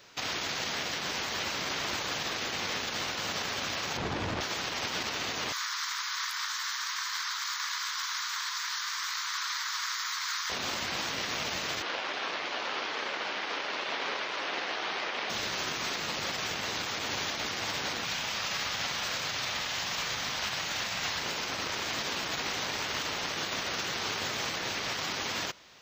No transmission
A long loopable burst of white noise with some static spikes.